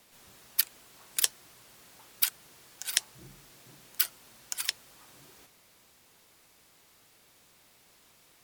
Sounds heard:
scissors, domestic sounds and home sounds